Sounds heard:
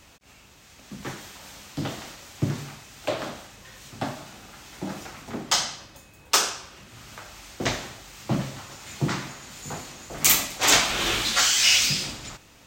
footsteps, light switch, window open close